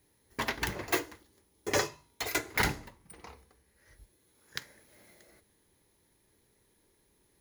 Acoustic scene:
kitchen